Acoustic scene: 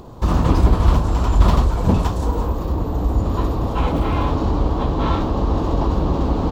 bus